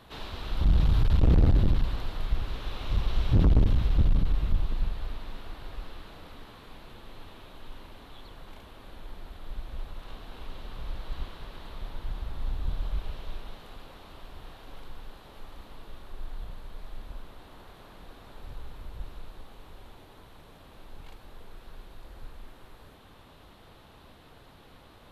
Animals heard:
Eurasian Skylark